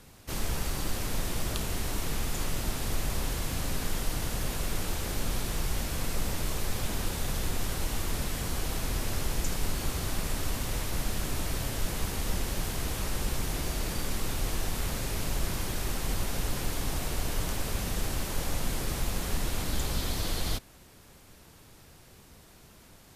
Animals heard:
Black-throated Green Warbler, Ovenbird